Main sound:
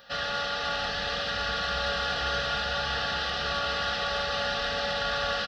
fan